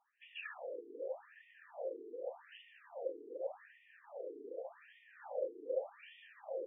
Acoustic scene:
residential area